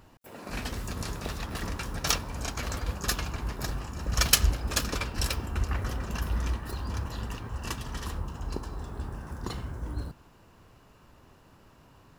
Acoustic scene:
residential area